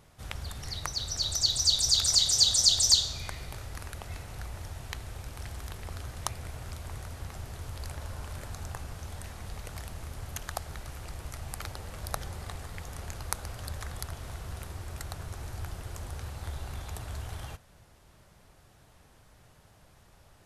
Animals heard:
Ovenbird